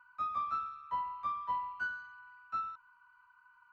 Sound of few notes being played on digital sampled piano.
piano, sample, highs, few-notes, notes